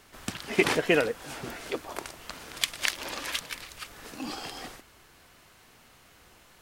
Leña :: Firewood
En el bosque rajando gruesos troncos de leña para calentar las casas.
Invierno del 2015.
In the forest splitting thick logs of wood to heat homes madera.
Winter 2015.